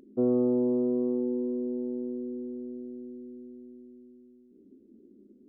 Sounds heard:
bass guitar, guitar, plucked string instrument, musical instrument, music